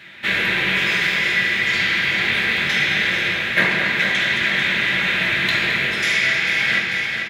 20080229 airport Niederrhei
Binaural recording of the waiting lobby of the Ryanair airport in Niederrhein.
29-02-2008
talking, binaural, people, airport, niederrhein, large, field-recording, hall